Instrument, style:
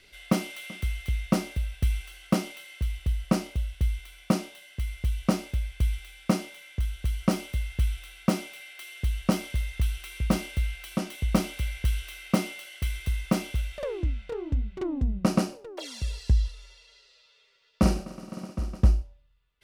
drum kit, rock